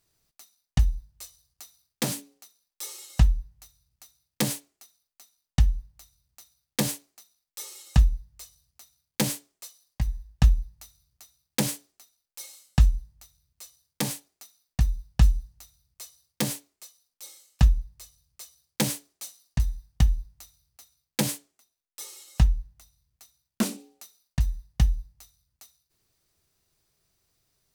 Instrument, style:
drum kit, rock